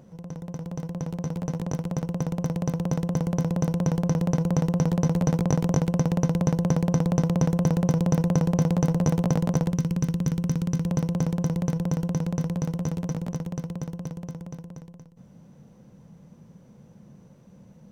Speeding of tempo and speed with repeating 15 times with reduction before and after.